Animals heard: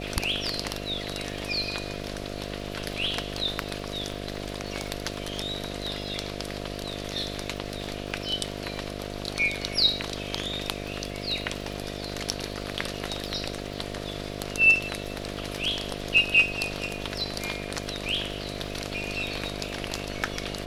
Iiwi, Warbling White-eye